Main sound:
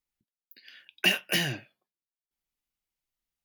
throat clearing